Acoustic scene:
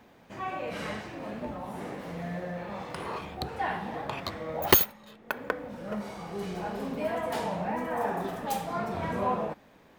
restaurant